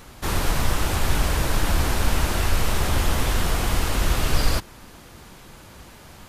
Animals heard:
Louisiana Waterthrush